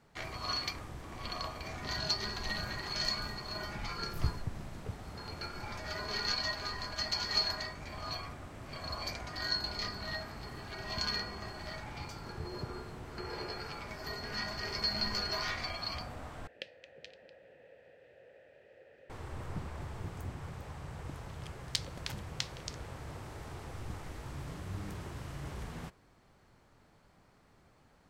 rock on concrete stairs and metal railing, milwaukee, wi. outdoor